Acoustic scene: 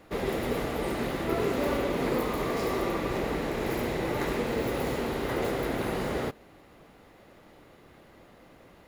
subway station